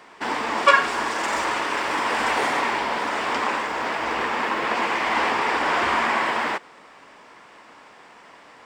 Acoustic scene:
street